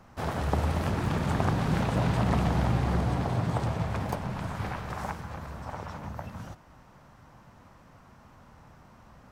truck pickup pull up long and stop on gravel
truck, up